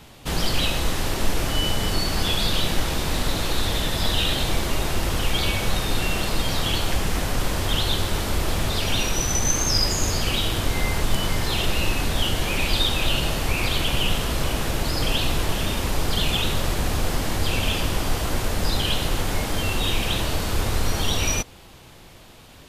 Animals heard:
Black-throated Green Warbler, Eastern Wood pewee, Hairy Woodpecker, Hermit Thrush, Red-eyed Vireo, Scarlet Tanager